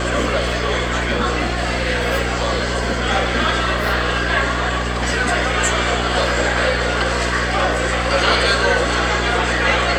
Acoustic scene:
cafe